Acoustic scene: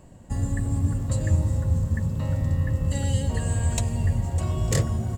car